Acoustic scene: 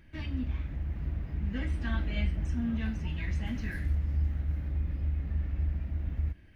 bus